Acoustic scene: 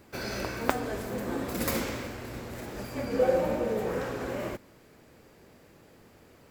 subway station